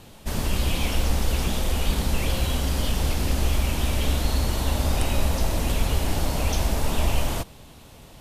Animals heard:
Eastern Wood pewee, Red-eyed Vireo